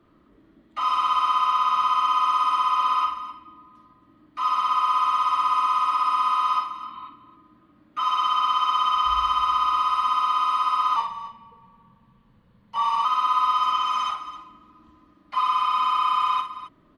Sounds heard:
bell ringing, footsteps, light switch, phone ringing